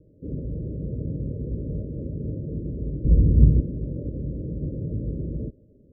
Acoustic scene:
subway